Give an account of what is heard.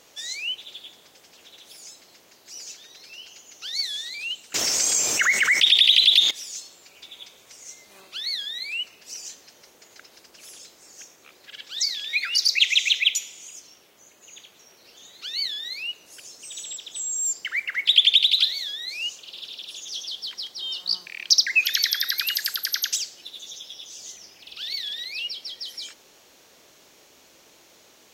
Spring pine forest ambiance recorded around 10am near Hinojos, S Spain. Nightingale, Serin and Chaffinch among other birds, soft wind on trees and some insects flying. The bird in this sample does not perform spectacularly (maybe because the weather was relatively cold all through May, with temperatures 10C lower than usual) and as a result it mixes nicely with the songs of the other bird species (as a rule Nightingales beat other species only too well, which I dislike). Sennheiser MKH30+MKH60 into Shure FP24 and Edirol R09 recorder.